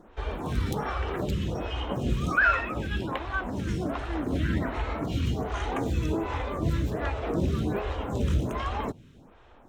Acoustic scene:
park